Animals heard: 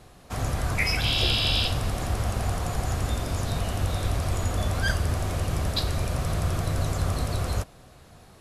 Red-winged Blackbird, Wood Duck